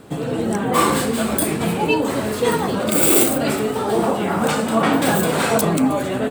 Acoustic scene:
restaurant